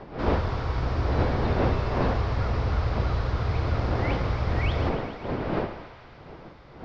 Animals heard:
American Crow, Northern Cardinal